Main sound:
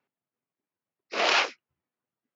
sniff